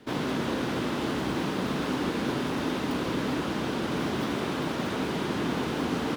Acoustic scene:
subway station